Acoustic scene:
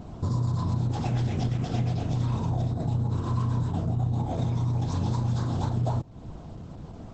restroom